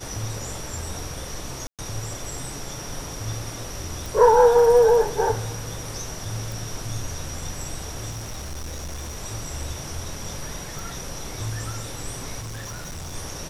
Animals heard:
Andean Emerald